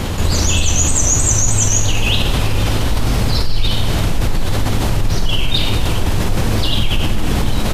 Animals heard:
Black-and-white Warbler, Red-eyed Vireo